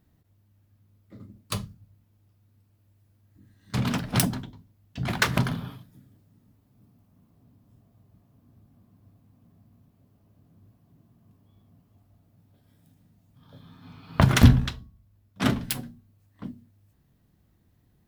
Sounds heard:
light switch, window open close